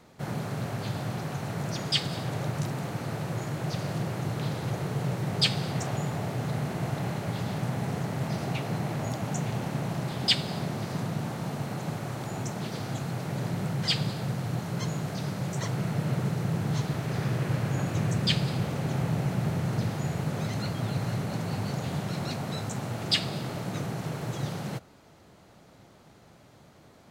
20101209.04.palm.orchard
Quiet ambiance with birds calling and ocean noise in far background. Recorded inside the palm orchard at San Pedro (Todos Santos, Baja California S, Mexico). Soundman OKM mics, Olympus Ls10 recorder
beach, nature, field-recording